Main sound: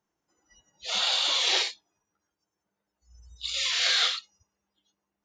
sniff